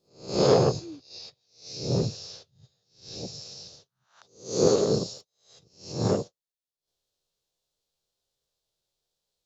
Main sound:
sigh